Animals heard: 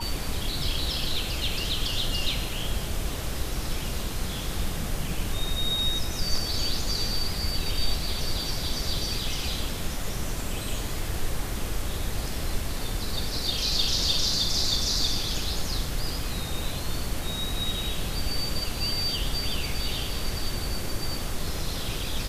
Blackburnian Warbler, Chestnut-sided Warbler, Eastern Wood pewee, Mourning Warbler, Ovenbird, Red-eyed Vireo, Scarlet Tanager, White-throated Sparrow